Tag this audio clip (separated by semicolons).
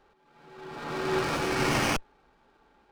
whoosh; swoosh